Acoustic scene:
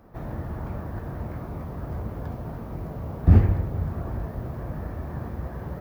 residential area